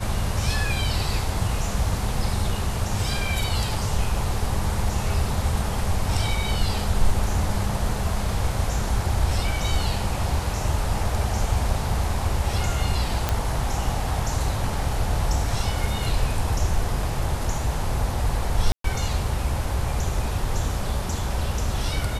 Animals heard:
Gray Catbird, Northern Cardinal